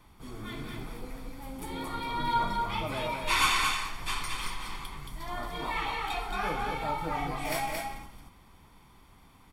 Ambiance of a Chinese restaurant in Shanghai